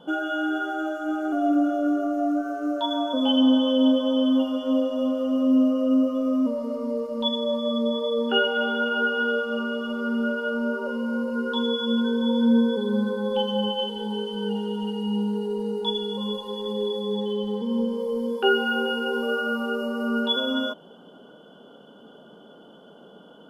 1.This sample is part of the "Padrones" sample pack. 2 minutes of pure ambient droning soundscape. Nice ambient melodies.